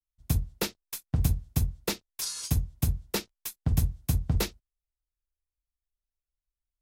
Hip-hop beat 1 95
A hip hop beat for a song a made